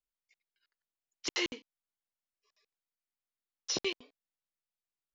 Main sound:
sneeze